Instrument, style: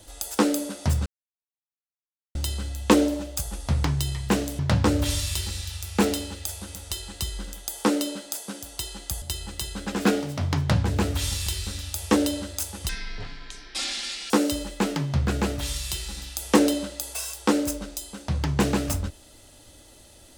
drum kit, afrocuban